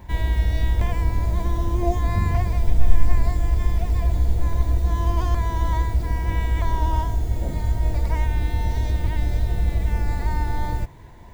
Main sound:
mosquito